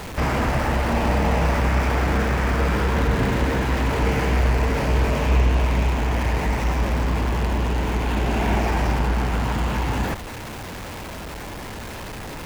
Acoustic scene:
street